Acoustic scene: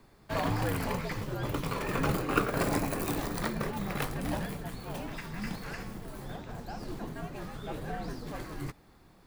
park